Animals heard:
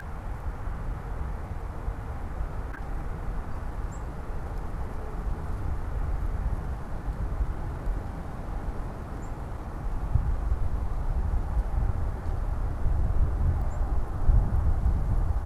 unidentified bird